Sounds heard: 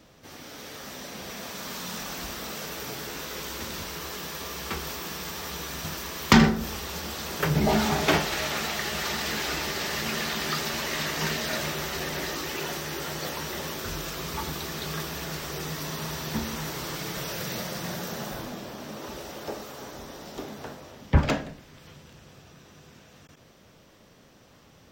door open close, running water, toilet flushing